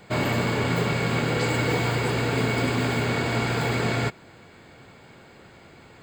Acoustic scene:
subway